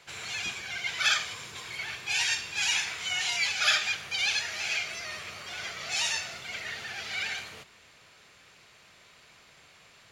Roosting Corellas
All week, flocks of Corellas (a type of white cockatoo found in Australia) were filling the air and so was their screeching sound. They would frequently perch in trees and take off again, making everyone in the neighbourhood look outside their windows.